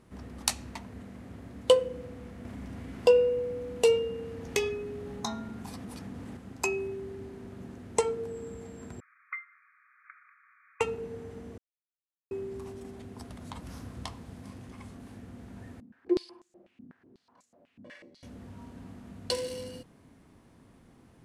Tokyo - Thumb Piano
Plucking and tapping a thumb piano in a Tokyo drum museum in May 2008. Recorded on a Zoom H4, light eq and compression added in Ableton. It's pretty rough, lots of room noise but wanted to post it cos is it useable. If you tune this down an octave and stick it through a gtr amp, you can get some cool double bass/piano type sounds going, and some atmospherics from the squeaks and clunks. Here's one I made earlier.